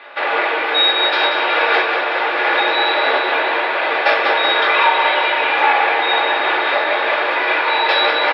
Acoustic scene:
subway station